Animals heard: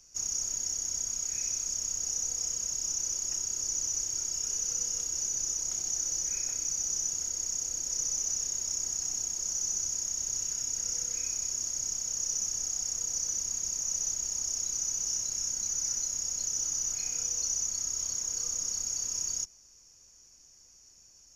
Black-faced Antthrush, Buff-breasted Wren, Gray-fronted Dove, unidentified bird